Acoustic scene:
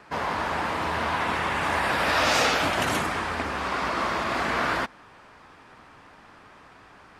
street